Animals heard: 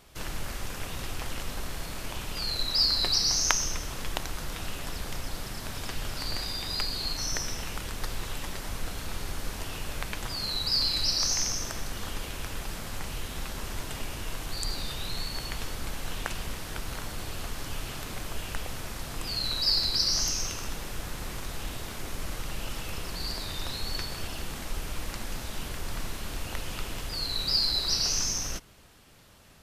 Black-throated Blue Warbler, Black-throated Green Warbler, Eastern Wood pewee, Ovenbird, Red-eyed Vireo